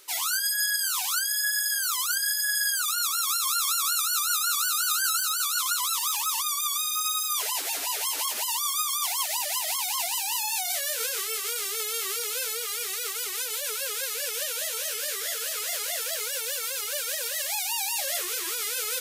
Som feito a partir de uma circuito com chip40106, ldr, resistor, capacitor, jack e switch.